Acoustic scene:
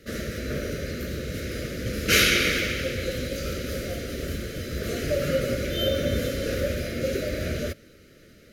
subway station